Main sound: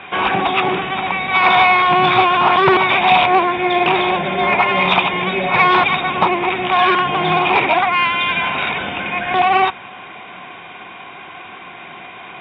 mosquito